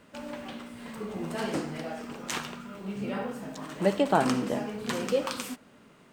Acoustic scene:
crowded indoor